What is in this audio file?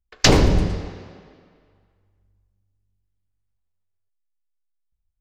Big circuit breaker 1-2.With reverb of a large club(mltprcssng)
Sound effect of a large circuit breaker. Consists of 6 layers. Added large room space.
I ask you, if possible, to help this wonderful site (not me) stay afloat and develop further.